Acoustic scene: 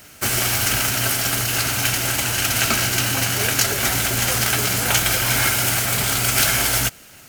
kitchen